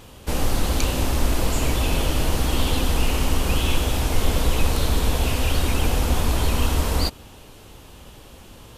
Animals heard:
Black-capped Chickadee, Red-eyed Vireo